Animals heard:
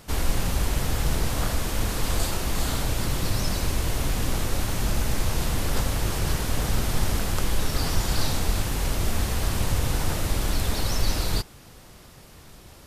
Magnolia Warbler, Northern Parula